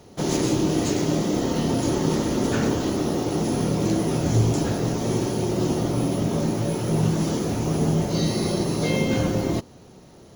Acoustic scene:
elevator